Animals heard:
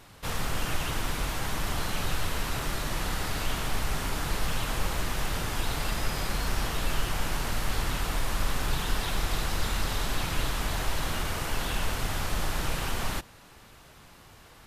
Black-throated Green Warbler, Ovenbird, Red-eyed Vireo